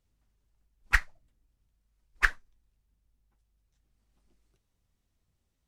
a serie of three WOOSH
wooshes, hd, hires, fouet, woosh